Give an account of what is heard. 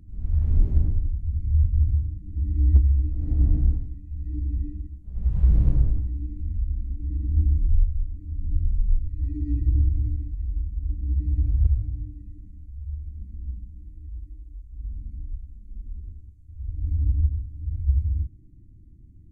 Two plates being scraped together by my webcam microphone, then I changed the pitch of the noise and played around with paulstretch in Audacity. Could be used for a horror or dark sci-fi setting.
Hey. I’ve moved my account.
Terror, Horror, Atmosphere, Scary, Evil, Halloween, Freaky